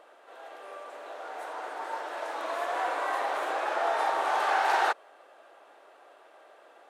A sound of a cheering crowd, recorded with a Zoom H5.